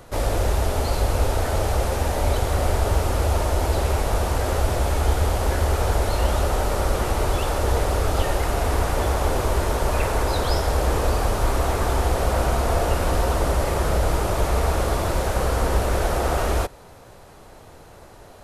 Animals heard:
unidentified bird